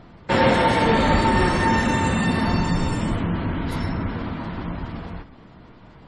Arrival of an tram to the station